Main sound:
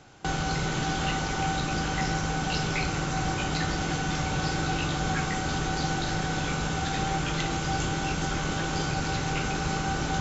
pump